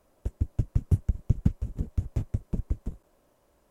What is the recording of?
Recorded by mouth
run, footsteps, running